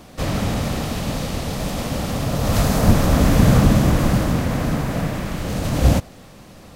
Palm Cove Waves
Standing facing the 50 cm high waves crash onto a sandy beach at Palm Cove (Queensland, Australia). Recording chain: Panasonic WM61-A home-made binaural Microphones - Edirol R-09HR
palm-cove, sea, coast, beach, waves, field-recording